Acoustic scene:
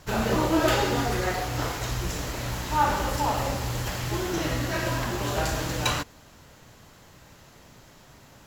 restaurant